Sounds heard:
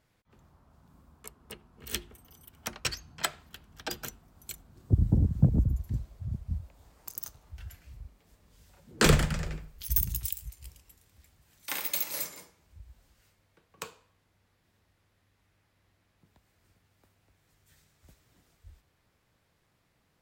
door open close, keychain, light switch